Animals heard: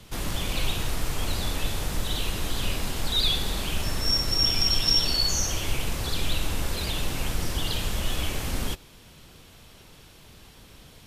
Black-throated Green Warbler, Blue-headed Vireo, Red-eyed Vireo